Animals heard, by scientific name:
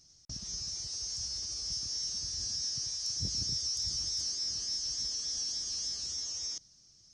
Thopha saccata